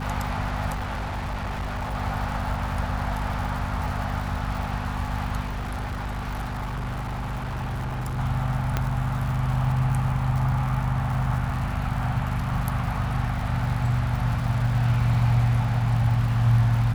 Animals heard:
Black-capped Chickadee